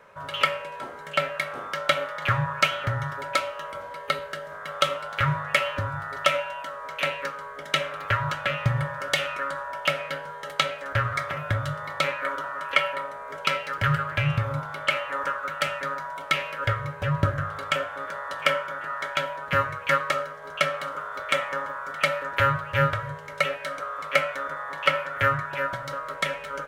Ghatam-Morsing-Improvisation
A short on the fly rhythmic improvisation on Ghatam and Morsing. It starts out on a duple meter and slowly moves to a triple meter.
Ghatam, Morsing, Indian-percussion, Carnatic-music, CompMusic, Mouth-harp